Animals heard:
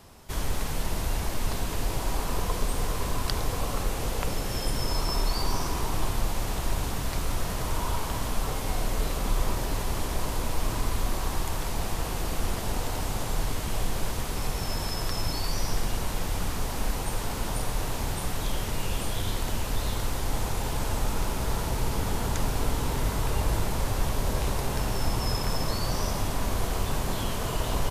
American Robin, Black-throated Green Warbler